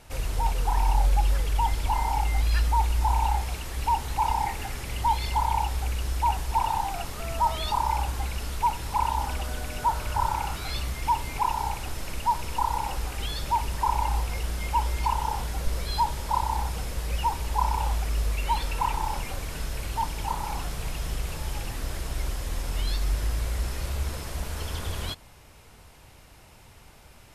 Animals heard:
Gray-backed Camaroptera, Ring-necked Dove, Sulphur-breasted Bushshrike, Yellow-breasted Apalis